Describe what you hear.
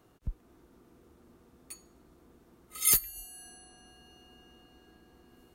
Sound of a metal utensil being quickly drawn across a hard surface and allowed to ring. Could be used as a sword glint kind of sound.